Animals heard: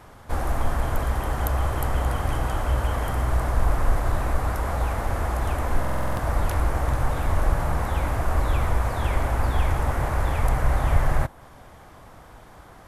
Northern Cardinal